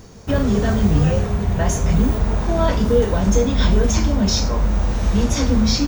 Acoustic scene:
bus